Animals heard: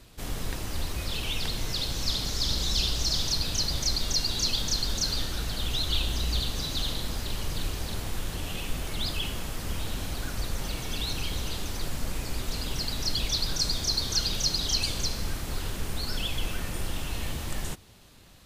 American Crow, Hermit Thrush, Ovenbird, Red-eyed Vireo